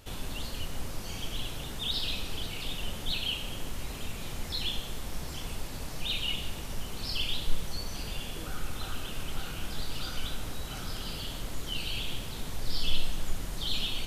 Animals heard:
American Crow, Red-eyed Vireo